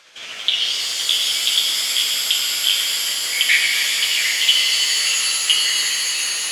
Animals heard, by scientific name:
Boana bischoffi, Sphaenorhynchus surdus